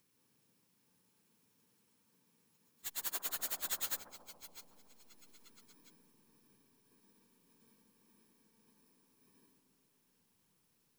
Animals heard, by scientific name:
Pholidoptera aptera